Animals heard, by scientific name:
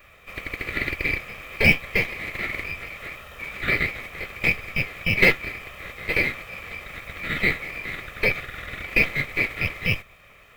Boana bischoffi